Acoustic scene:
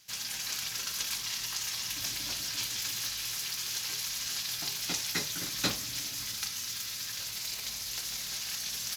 kitchen